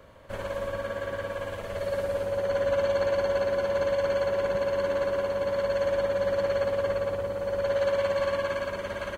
Japan Matsudo Hotel Room Noisy Air Vent
In Matsudo, Japan, the air ventilation of my hotel room made a strange noise for a while.
Recorded with Zoom H2n in MS-Stereo.
Japan, ac, air-conditioner, air-exhaust, airconditioner, exhaust, machine, noise, range-hood, sucking, vent, ventilator